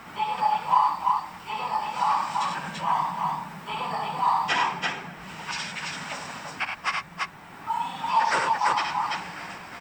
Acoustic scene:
elevator